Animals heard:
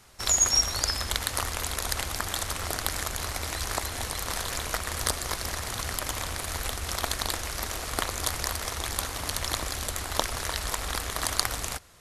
Brown Creeper